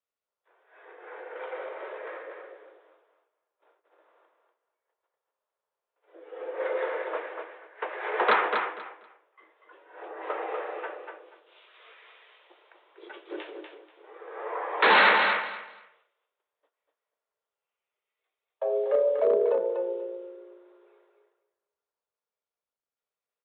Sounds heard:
phone ringing, wardrobe drawer open close